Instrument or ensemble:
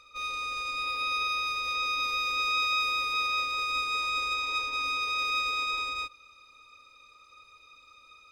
violin